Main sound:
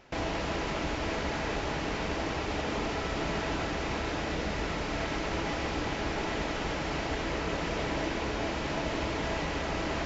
fan